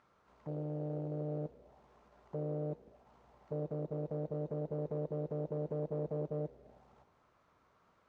Hard FX recording of an iPhone vibrating on a blanket